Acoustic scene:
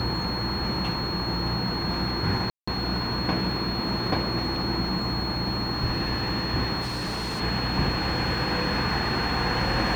residential area